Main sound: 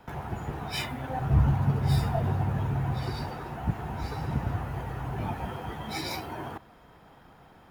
sigh